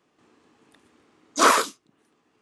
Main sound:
sniff